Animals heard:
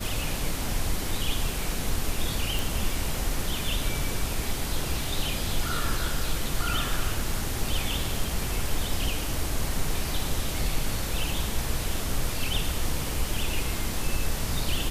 American Crow, Ovenbird, Red-eyed Vireo